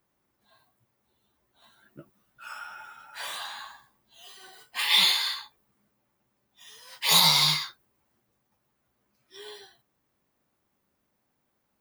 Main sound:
sigh